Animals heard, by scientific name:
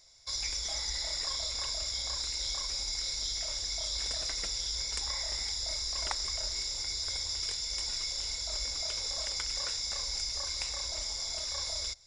Boana lundii, Dendropsophus cruzi